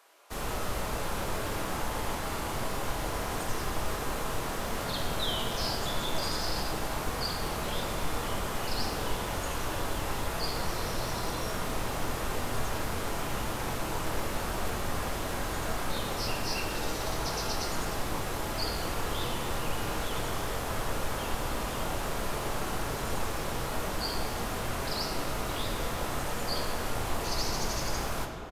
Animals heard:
Dusky Flycatcher, Fox Sparrow, MacGillivray's Warbler, Mountain Chickadee, Western Tanager